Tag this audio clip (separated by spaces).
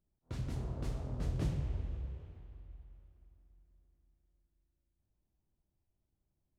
death sfx rpg video-game horror games gaming lost lose videogames fail gamedev terrifying game fear frightful jingle indiegamedev epic indiedev frightening scary gamedeveloping fantasy